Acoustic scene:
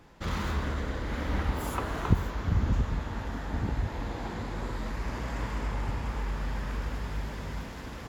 street